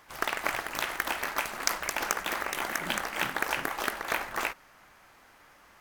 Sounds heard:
applause, human group actions